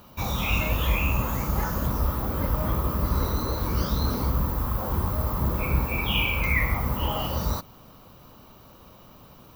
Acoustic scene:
park